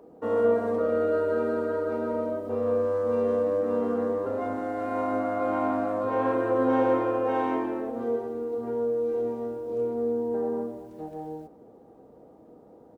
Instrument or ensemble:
wind octet